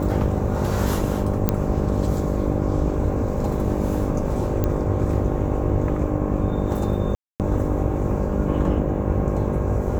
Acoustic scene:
bus